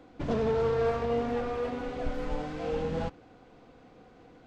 FiaGT.08.PotreroFunes.RedHotBrakes.1A
FiaGT Practice at “Potrero de los Funes” SanLuis.
The Brakes get about 700degrees when they slow-down from 260km to 80.
Oh… My Stomach…it still hurts !!